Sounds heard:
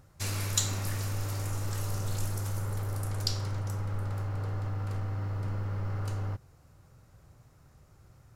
bathtub (filling or washing), domestic sounds and home sounds